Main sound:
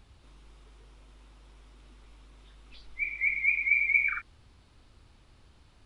bird chirp